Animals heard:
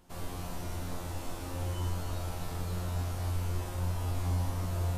Eastern Wood pewee, Hermit Thrush